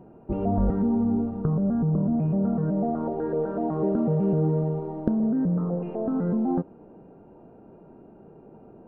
Cosmic minimal music fragment
minimal background electronic music fragment
background, cosmic, diatonic, minimal, minor-key, music